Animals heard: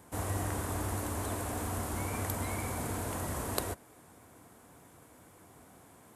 Tufted Titmouse